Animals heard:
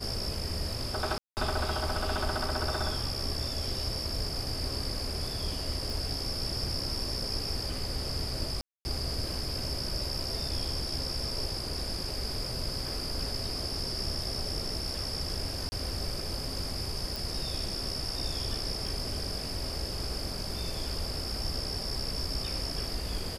Blue Jay, Pileated Woodpecker